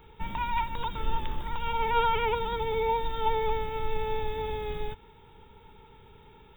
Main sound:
mosquito